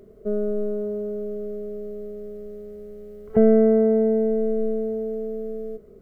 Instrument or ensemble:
electric guitar